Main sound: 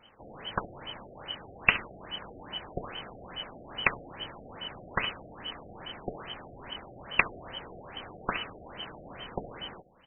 valve